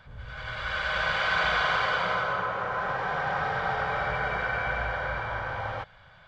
Eerie ambience
This started life as an acoustic guitar riff followed by some slide guitar and bass. The speed and pitch have been changed a couple of times, and the tempo has been messed with too - but none of these in an organised way. I then stretched the whole piece using the Paulstretch effect in Audacity (2.3.3) and selected this section of a much longer piece. A little bit of reverb has been added but not much.
It has quite an effective eerie atmosphere, with the slides adding a nice ghost-like effect. It has a more metallic sheen than I intended and sounds like something more from a videogame than something cinematic.
It would be interesting to see what you can make of it.
Ambience, Ambient, Atmosphere, Creepy, Eerie, Fantasy, Horror, Scary, Sound-Design, Soundscape, Spooky